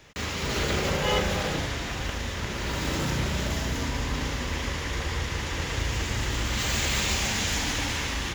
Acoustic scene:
street